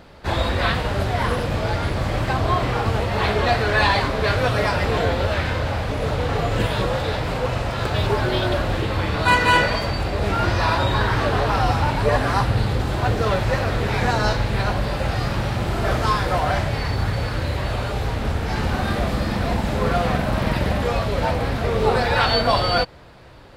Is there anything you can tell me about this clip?
SEA 16 Vietnam, Hanoi, Street atmo at Steet restaurant (binaural)
Street ambience in the old quarter of Hanoi / Vietnam in the evening. Dense atmosphere, busy, many people talking (asian languages), traffic passing by, honking.
Binaural recording.
Date / Time: 2017, Jan. 23 / 21h27m
binaural, asia, people, field-recording, traffic, street-ambience, city, hanoi, ambience, vietnam